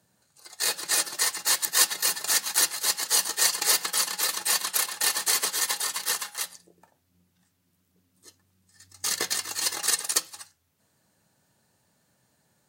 Carrot on grater
me grating a carrot on a wooden cutting board with a metallic cheese grater.
Samsung galaxy microphone.